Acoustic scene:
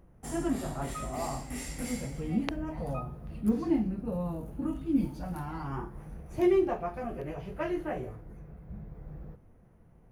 elevator